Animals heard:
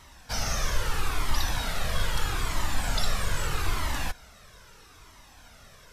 Black-capped Chickadee, Black-throated Blue Warbler, Blackburnian Warbler, Hairy Woodpecker